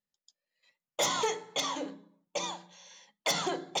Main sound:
cough